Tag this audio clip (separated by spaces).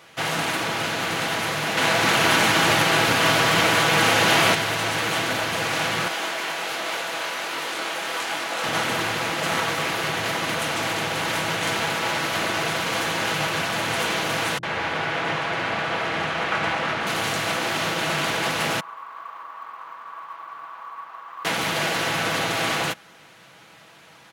inside rain